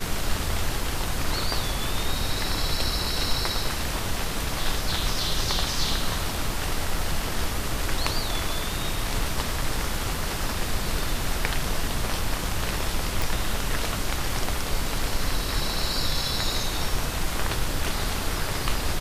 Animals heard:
Brown Creeper, Eastern Wood pewee, Ovenbird, Pine Warbler